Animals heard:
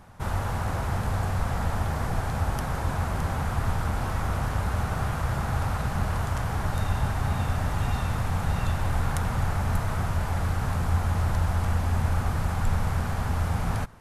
Blue Jay